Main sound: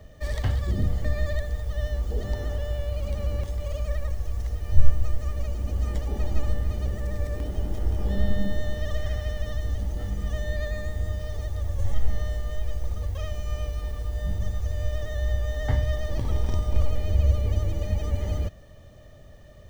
mosquito